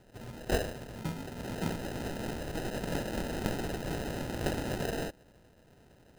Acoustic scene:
restroom